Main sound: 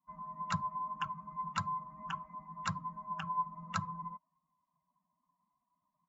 valve